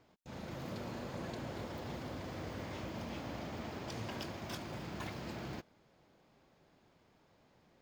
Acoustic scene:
street